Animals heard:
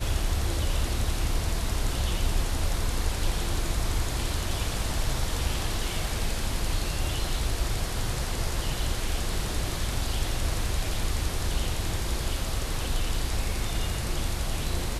Red-eyed Vireo